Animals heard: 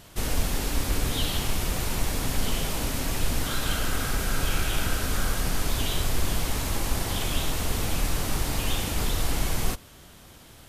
American Crow, Red-eyed Vireo